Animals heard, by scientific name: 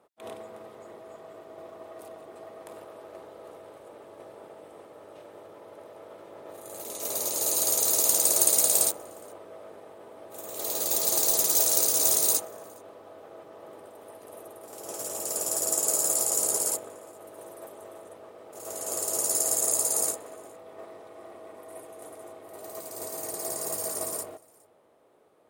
Chorthippus biguttulus